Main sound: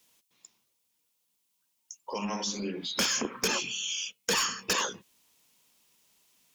cough